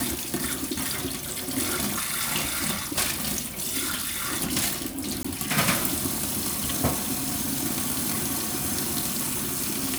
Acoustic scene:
kitchen